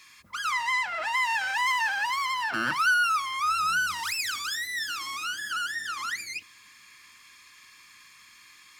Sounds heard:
screech